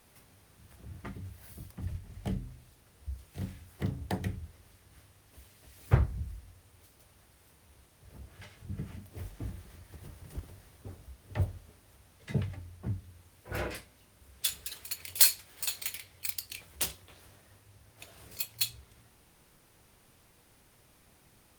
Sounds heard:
wardrobe drawer open close